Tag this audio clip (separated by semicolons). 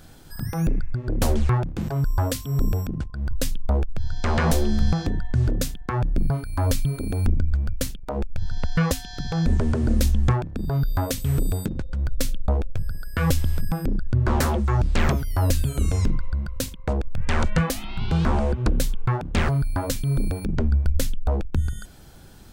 beat; electronic; drum; drums; modular; glitch; synth; digital; noise; synthesizer; bass; loop